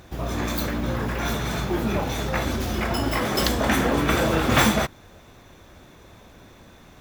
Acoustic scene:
restaurant